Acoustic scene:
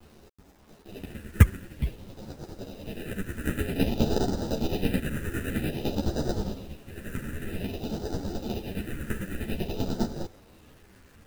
restroom